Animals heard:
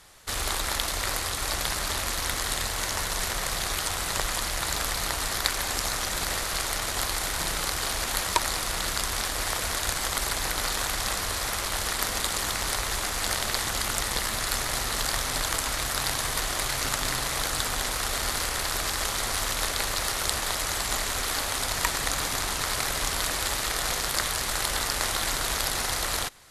unidentified bird